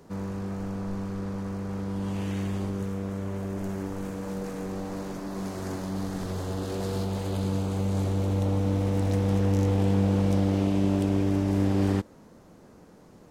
mowinglawn giethoorn fspedit
Mowing a lawn in Giethoorn, the Netherlands around noon. Recorded using 2 Studio the DA-P1 preamps->line into M-Audio transit.
mowing, field-recording, lawn, ambience